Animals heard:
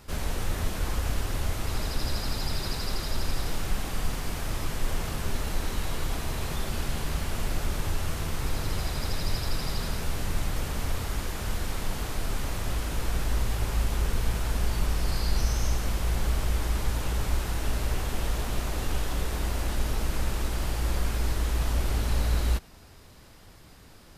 Black-throated Blue Warbler, Dark-eyed Junco, Winter Wren